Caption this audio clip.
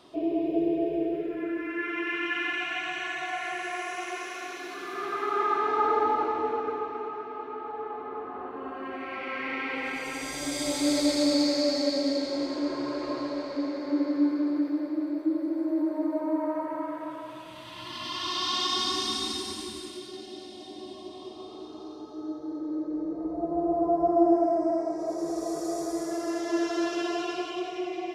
Creepy Cavern
A weird sound I made in Audactiy with just my voice xD
Creepy, Weird, Factory, Audacity, Synthetic, Machinery, Halo, Machine, Modulation, Voice, Strange, Sci-Fi